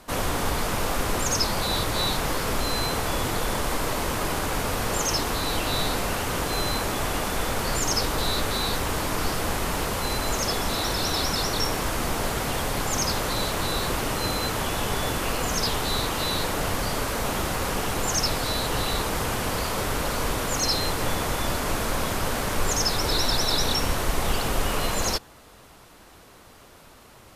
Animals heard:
Dusky Flycatcher, MacGillivray's Warbler, Mountain Chickadee